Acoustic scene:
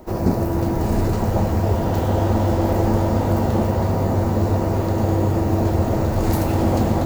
bus